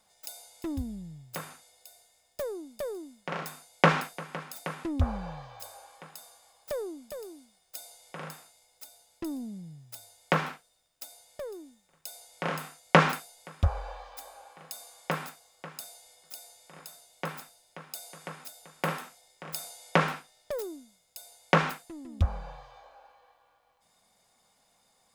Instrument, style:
drum kit, jazz